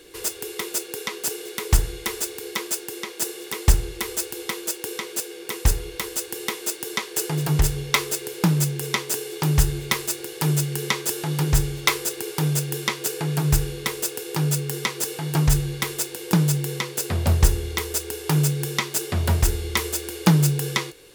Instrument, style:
drum kit, afrocuban